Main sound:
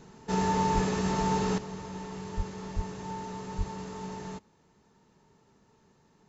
pump